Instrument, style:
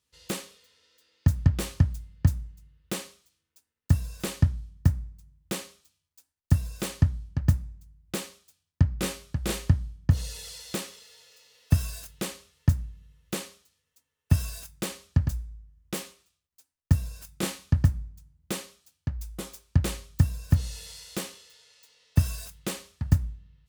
drum kit, hiphop